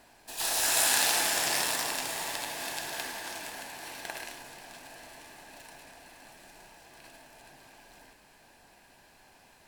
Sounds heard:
hiss